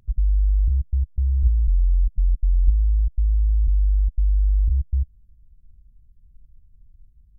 Roots rasta reggae